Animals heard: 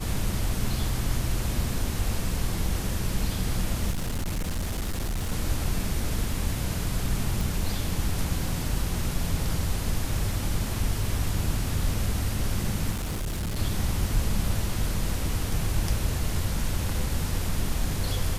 Yellow-bellied Flycatcher